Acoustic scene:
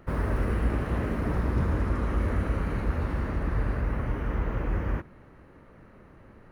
residential area